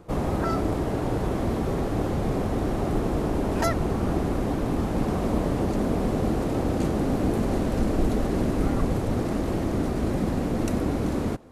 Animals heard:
Canada Goose